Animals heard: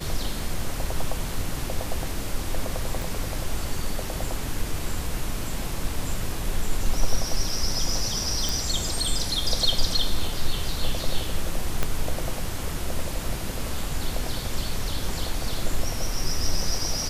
Blackburnian Warbler, Ovenbird, Yellow-bellied Sapsucker